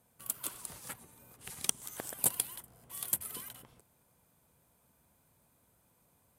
A friend recorded the sound of inserting and removing a CD via a mac. Turtle beach headset.
dvd-drive, insert, loading, unload, deject, motor, load, dvd, computer, eject, mac, remove, cd